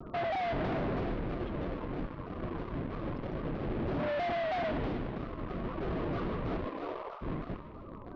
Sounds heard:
wind